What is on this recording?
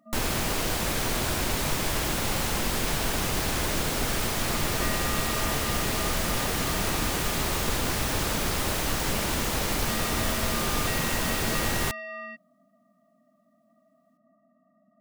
Himalayan Singing Bowl #122
Sound sample of antique singing bowl from Nepal in my collection, played and recorded by myself. Processing done in Audacity; mic is Zoom H4N.
ding, brass, clang, drone, tibetan, harmonic, bell, metallic, singing-bowl, strike, chime, bronze, ring, ting, meditation